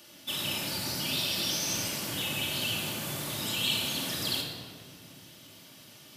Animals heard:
Black-throated Blue Warbler, Black-throated Green Warbler, Eastern Wood pewee, Ovenbird, Red-eyed Vireo